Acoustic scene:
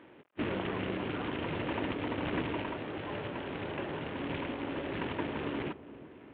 bus